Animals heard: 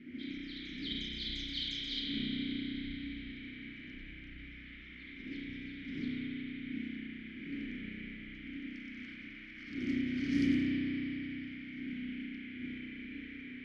Ovenbird